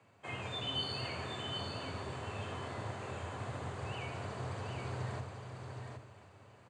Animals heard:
American Robin, Wood Thrush, unidentified bird